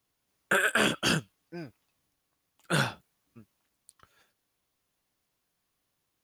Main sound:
throat clearing